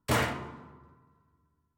Appliance-Washing Machine-Door-Close-03
The sound of a washing machine's door being closed. This one was shut harder.